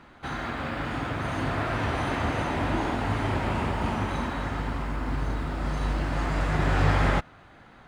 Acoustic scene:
street